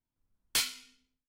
Knife Hit Pan Filled With Water 3
hit, impact, knife, metal, pan, pong, struck, water